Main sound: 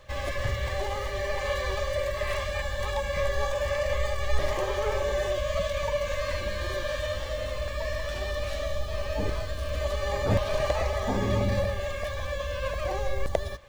mosquito